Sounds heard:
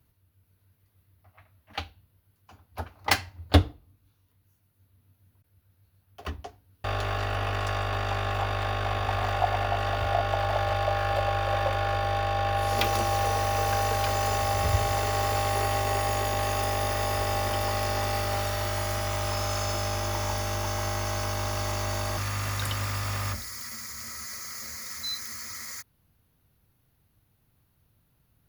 coffee machine, running water